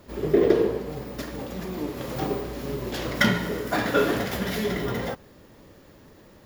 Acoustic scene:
cafe